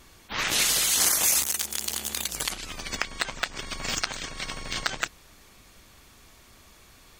Sci-Fi - Effects - Interference, servo, filtered
fuse, charging, engine, space, interface, soundscape, spaceship, power, circuits, buzz, buzzing, scifi, swoosh, whoosh